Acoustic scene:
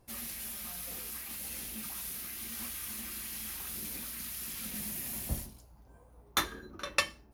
kitchen